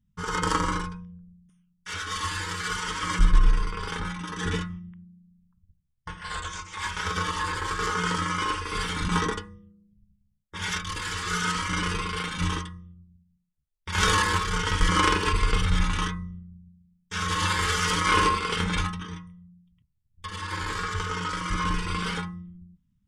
MetalScrape-Piezo2
Metallic scraing sound. Contact microphone recording with some EQ.